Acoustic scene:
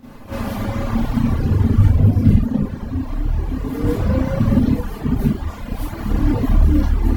bus